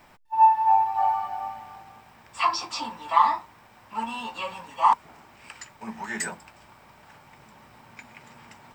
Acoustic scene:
elevator